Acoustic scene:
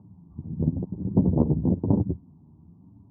residential area